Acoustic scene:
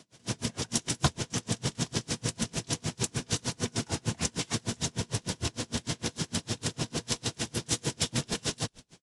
kitchen